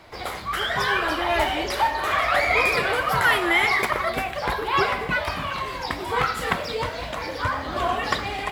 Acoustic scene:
park